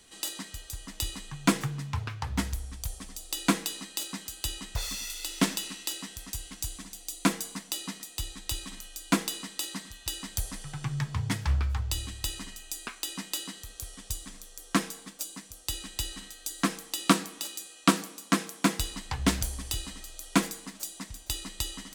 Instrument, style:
drum kit, afrocuban